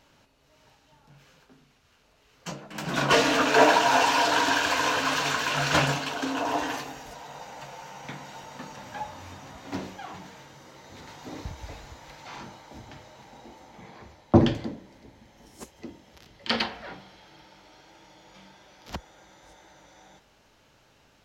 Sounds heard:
door open close, toilet flushing